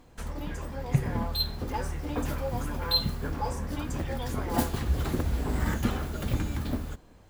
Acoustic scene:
bus